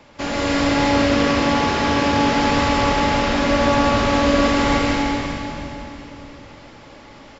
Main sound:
fan